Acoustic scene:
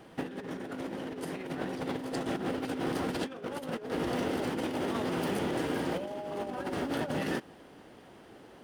street